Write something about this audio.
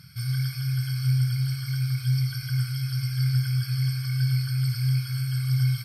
Result of a Tone2 Firebird session with several Reverbs.
dark, reverb